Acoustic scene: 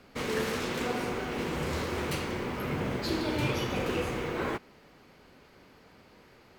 subway station